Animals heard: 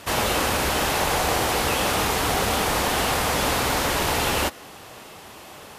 Red-eyed Vireo